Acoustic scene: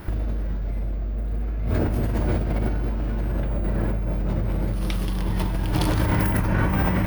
bus